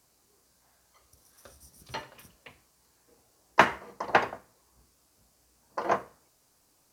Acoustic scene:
kitchen